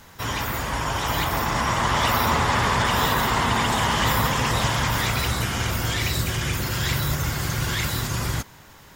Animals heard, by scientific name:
Meimuna opalifera